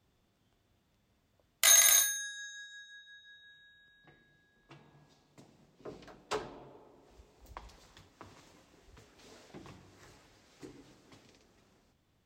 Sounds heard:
bell ringing, door open close, footsteps